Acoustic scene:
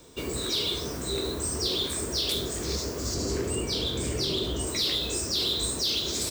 park